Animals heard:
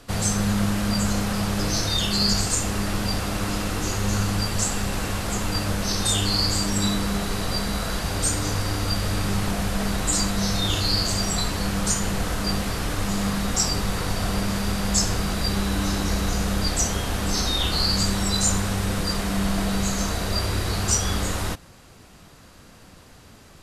Orange-billed Nightingale-Thrush